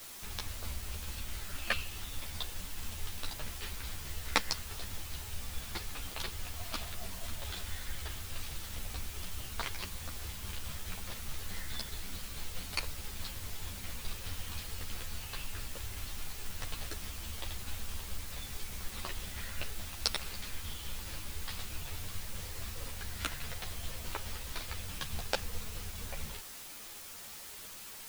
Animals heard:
Hawaii Amakihi, Omao